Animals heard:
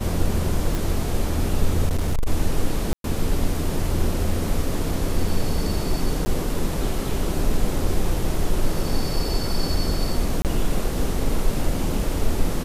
Dark-eyed Junco